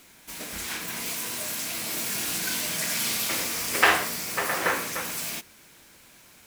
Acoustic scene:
restroom